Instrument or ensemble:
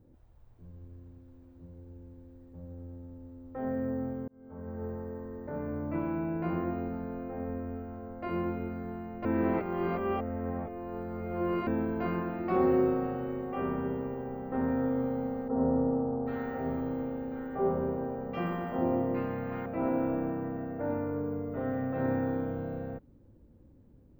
solo piano